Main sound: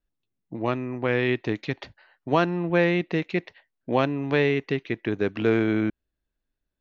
sigh